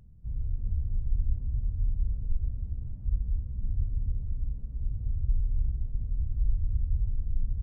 bass rumble deep subterranean subsonic
rumble, deep, subsonic, subterranean, bass